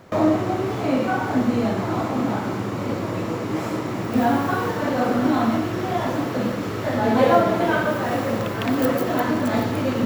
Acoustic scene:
crowded indoor